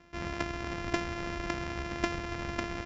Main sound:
valve